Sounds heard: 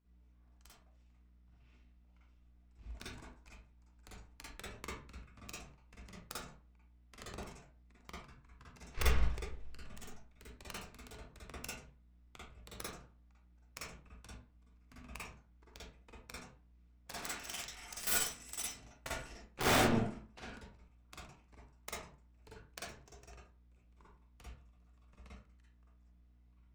keyboard typing, keychain